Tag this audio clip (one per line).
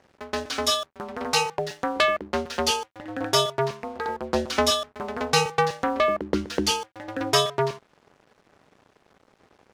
loop
beat
rhythm
polyrhythm
synth
modular
drum
electronic
synthesizer